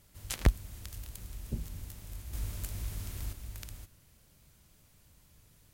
Record Player - Placing Needle on a Track With crackle
Recording of a record player on a vinyl long playing record
Needle, Player